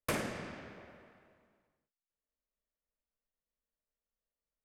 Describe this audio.
Poigne proche short01
Stereo ORTF recorded with a pair of AKG C451B and a Zoom H4.
It was recorded hitting different metal stuffs in the abandoned Staub Factory in France.
This is part of a pack entirely cleaned and mastered.
industrial, percussive, metal, field-recording, percussion, metallic, hit, staub, drum